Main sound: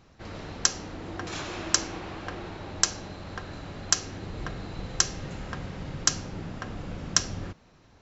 valve